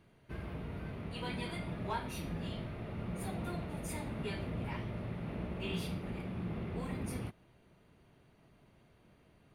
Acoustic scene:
subway